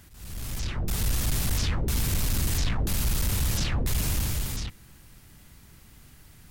HAMOUDA Sirine 2014 2015 Laser
In first, go to Generate menu and select Noise :
→ Noise type : White
→ Amplitude (0 to 1) : 0.5
→ Duration : 5 sec
Then select Effect and choose for all the track Bass Boost :
→ Frequency (Hz) : 200
→ Boost (dB) : 32
Select the track during the first second, and then go to Effect and choose Fade In. Repeat this action for the last second in the track with Fade Out.
In plus, always in Effect Menu, set an Wahwah Effect to :
→ to 0.5 to 0.8
→ to 1.5 to 1.8
→ to 2.5 to 2.8
→ to 3.5 to 3.8
→ to 4.5 to 4.8
With this settings :
→ LFO Frequency (Hz): 1.5
→ LFO Start Phase (deg) : 0
→ Depth (%) : 70
→ Resonance : 2.5
→ Wah Frequency Offset (%) : 30
Typologie (Cf. Pierre Schaeffer) : N (Continu tonique) + X’’ ( itération complexe)
Morphologie (Cf. Pierre Schaeffer) :
1- Masse: - Son "cannelé"
2- Timbre harmonique: brillant
3- Grain: le son est rugueux
4- Allure: le son comporte un vibrato
5- Dynamique : attaque abrupte et graduelle